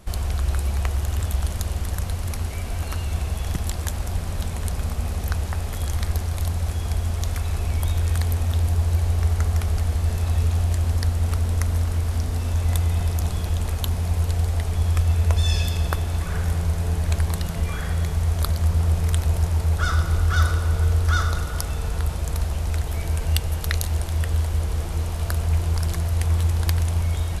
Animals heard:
American Crow, Blue Jay, Red-bellied Woodpecker, Wood Thrush